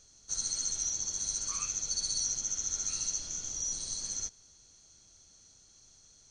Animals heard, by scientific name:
Boana albomarginata